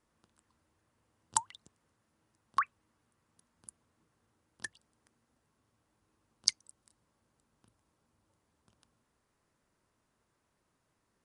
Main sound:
drip